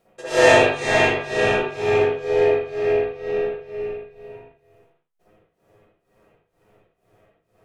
cymb crashlite3
a percussion sample from a recording session using Will Vinton's studio drum set.
hi, cymbal, crash, percussion